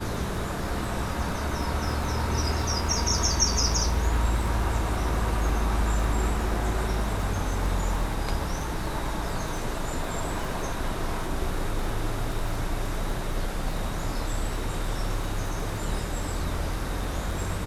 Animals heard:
Slate-throated Redstart, Steely-vented Hummingbird